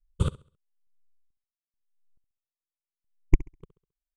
A series of nondescript samples recorded in a fashion inspired by error. They are made so that even if they are arranged in a rhymthmicaly correct order, they still sound horrible. The samples come from unearthed past tracks.
processed, experimental, drum-hit, cuts, arrhythmic, difficult, sampled, idm, clip